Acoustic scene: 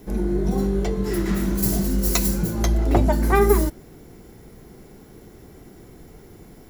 restaurant